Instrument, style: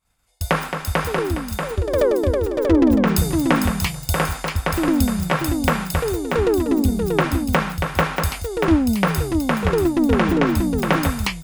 drum kit, latin